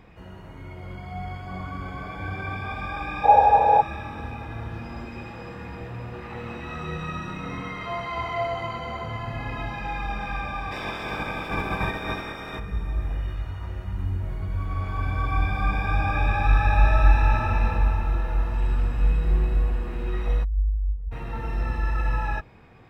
50 seconds of ghostly wails over a dark sub bass drone with wide stereo reverb. Produced by using two old school analog synths, a CS-80 and a DX7. All chorus, phaser and reverb settings were manipulated within the synths. An external hi-pass EQ plugin was added in order to cut off the subs at 30Hz.
These old analog synths produce frequencies way below the tolerance of your monitors; thus the need for a bass cutoff, not to mention to also prevent involuntary bowel leakage XD.
Drone, Ambient, Horror, Synth, Dark, Short